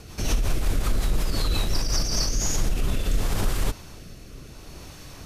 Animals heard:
Black-throated Blue Warbler, Black-throated Green Warbler, Red-eyed Vireo